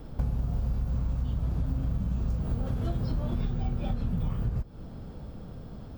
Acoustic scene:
bus